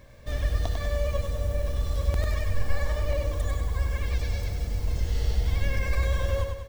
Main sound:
mosquito